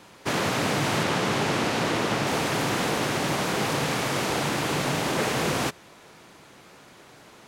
medium heavy wind gusts 2
The sound of birds and trees in strong wind gusts. Recorded using the Zoom H6 MS module.
gale, gusts, trees, windy